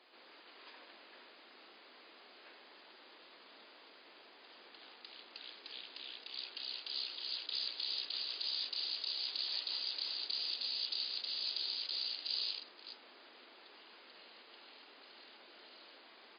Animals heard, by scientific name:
Chorthippus mollis